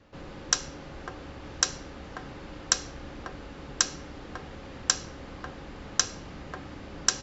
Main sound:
valve